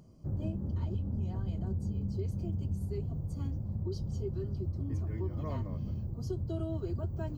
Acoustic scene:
car